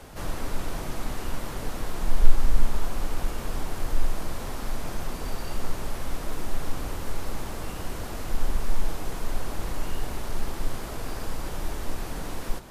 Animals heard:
Black-throated Green Warbler